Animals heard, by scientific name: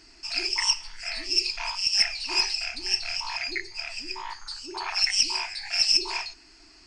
Boana raniceps, Dendropsophus minutus, Leptodactylus labyrinthicus, Phyllomedusa sauvagii, Pithecopus azureus, Scinax fuscovarius